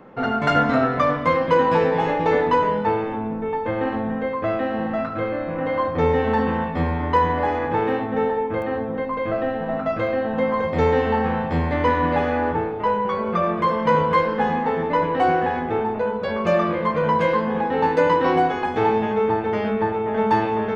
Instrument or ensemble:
solo piano